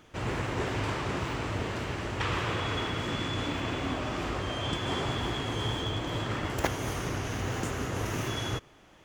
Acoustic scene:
subway station